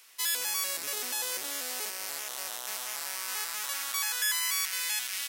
Created and formatted for use in the Make Noise Morphagene by Jake Pugh.
Korg MS-20 Mini sequenced duophonically with the Korg SQ-1 sequencer, high-pass filtered.